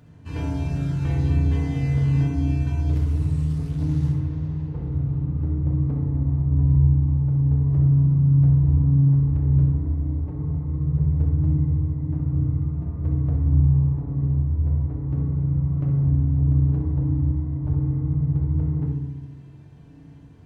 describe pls
the end of death
radio, star, future, SUN, sounds, wave, space